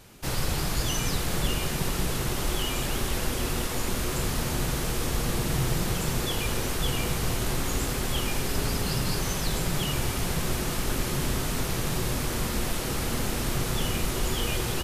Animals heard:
American Robin, Black-throated Gray Warbler